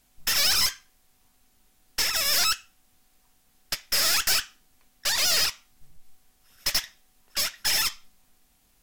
Uncut takes of multiple squeaks from my microphone protective tube. There's some different sounding squeaks in this lot which I didn't edit down into shorter files; not quite what I needed at the time.
Recorded with NTG-3, SQN 4s, Zoom H4.